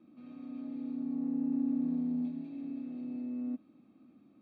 This is just a simple guitar-meets-audiomulch type of experiment. I setup various chains of granulations and delays and just started playing the acoustic guitar through them. Hopefully you find some nice chords in here to cut up and play with.